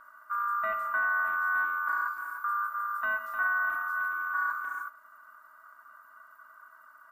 a sequenced loop of a Korg Poly800 recorded to reel-to-reel tape and then sampled and looped with a k2000